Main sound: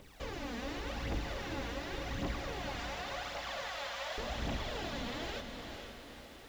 fan